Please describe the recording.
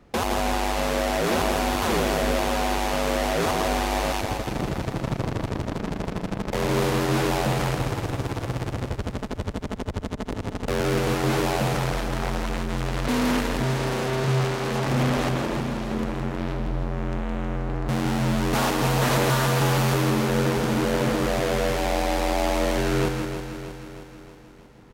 Composition made using SoundEdit 16 on Mac. Mainly done using the
SoundEdit 16 generated tones put through many different filters.
filtered, industrial, noisy, electronic, glitch, composition